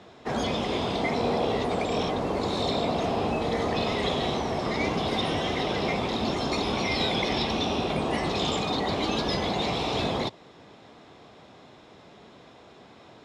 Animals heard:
unidentified bird